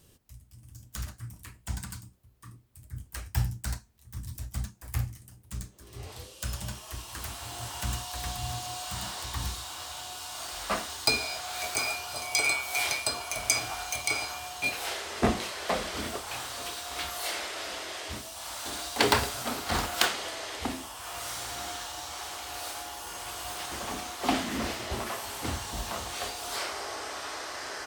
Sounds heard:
cutlery dishes, keyboard typing, vacuum cleaner, window open close